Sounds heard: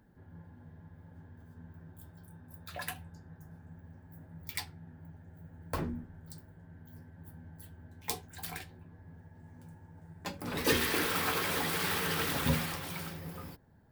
toilet flushing